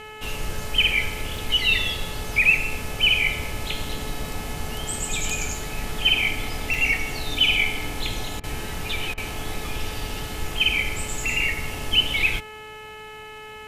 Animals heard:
American Robin, Black-capped Chickadee, Red-winged Blackbird, Swainson's Thrush